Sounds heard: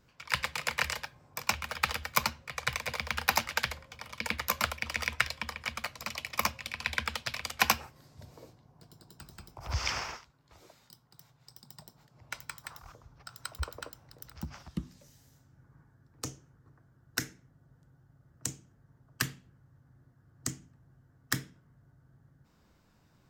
keyboard typing, light switch